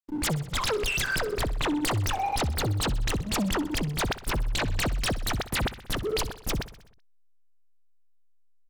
Poly800 HighRes Blibz
Self created patch on my Korg Poly 800 MKI (inversed keys, as if that would matter ;))
800, inversed, keys, korg, mk1, mki, poly, poly800